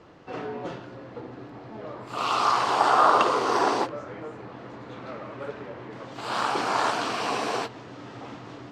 This is a recording of a barista shooting whipped cream onto the top of a drink at the Folsom St. Coffee Co. in Boulder, Colorado.
whipped-cream, coffee, shop